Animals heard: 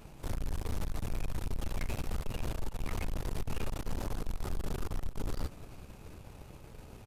American Robin, Eastern Wood pewee